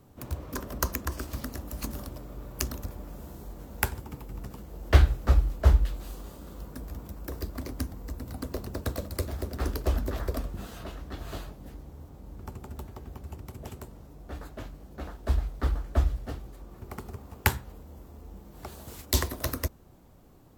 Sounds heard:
footsteps, keyboard typing